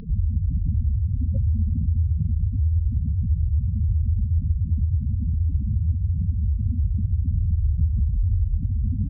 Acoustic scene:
car